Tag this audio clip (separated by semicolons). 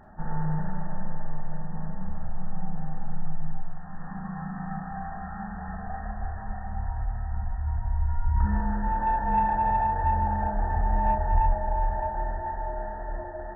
ambiance; ambience; ambient; background; background-sound; clicks; general-noise; Logo; logos; menu; reversed; synth; tone; white-noise